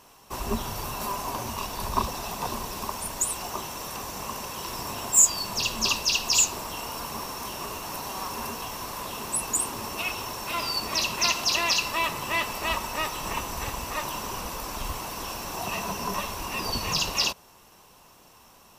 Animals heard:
Cinnamon Bracken-Warbler, White-eyed Slaty-Flycatcher